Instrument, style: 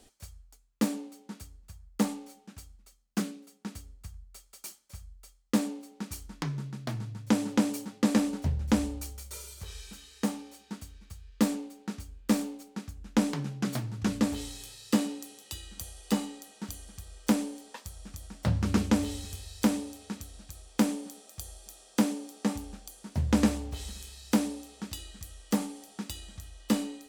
drum kit, neworleans